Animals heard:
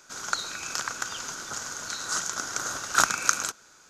Apapane